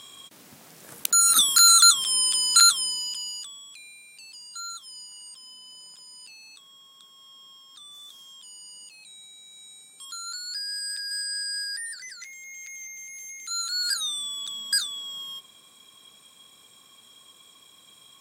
I got this tie for Christmas and the battery was running out, recorded how it sounds.
christmas, field-recording